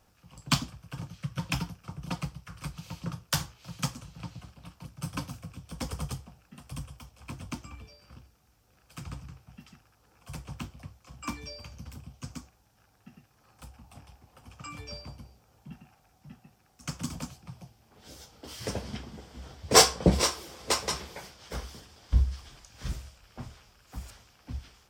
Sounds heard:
footsteps, keyboard typing, phone ringing